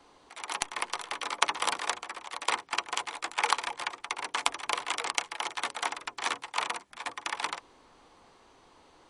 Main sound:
rain